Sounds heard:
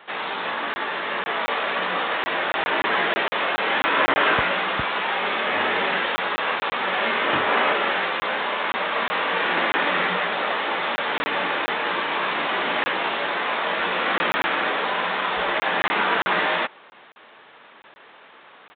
vacuum cleaner